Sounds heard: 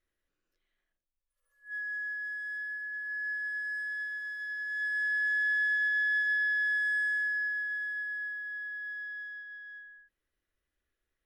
wind instrument and woodwind instrument, musical instrument, music